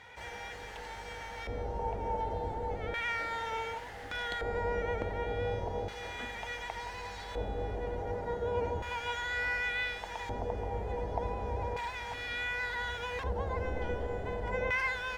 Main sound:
mosquito